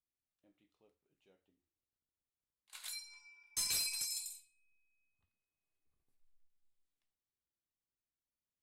Emptying empty clip from an M1 Garand
British, clip, ejecting, Emtpy, Garand, gun, M1, M1-Garand, rifle, weapon, WWII